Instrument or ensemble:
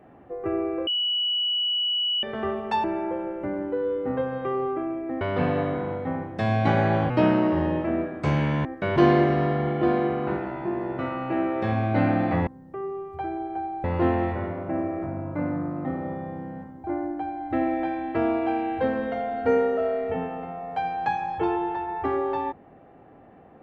solo piano